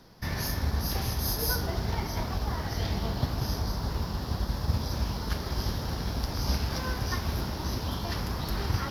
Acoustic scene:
park